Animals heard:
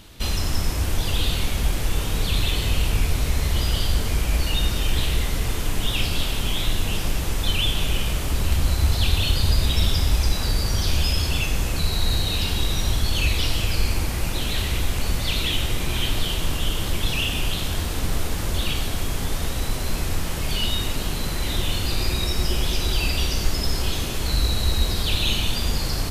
Eastern Wood pewee, Red-eyed Vireo, Scarlet Tanager, Winter Wren